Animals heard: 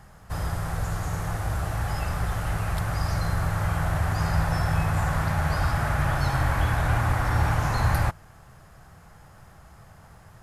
Tufted Titmouse, unidentified bird